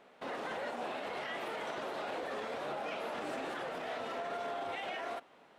Beer tent in munich during the oktoberfest in the year 2000.
Recorded with a Sony DCR-PC100 Video-Camcorder.